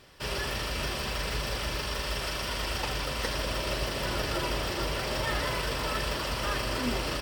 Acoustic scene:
residential area